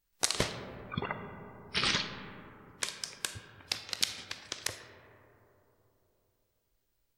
among us kill homemade with water bottle
This is my attempt at among us kill sfx (homemade with water bottle).
imposter, kill, among-us, impostor